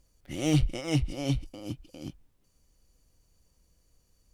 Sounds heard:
laughter, human voice